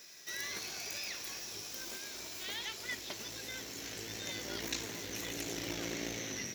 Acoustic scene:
residential area